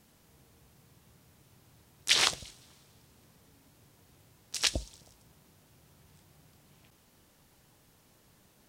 Water hitting cement. splash
splat, splash